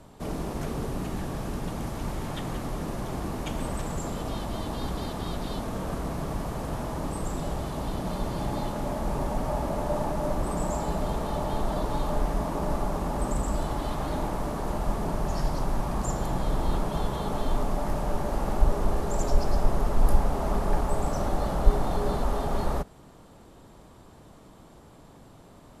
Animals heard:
Black-capped Chickadee, unidentified bird